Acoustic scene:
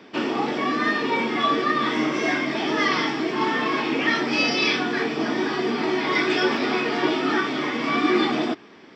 park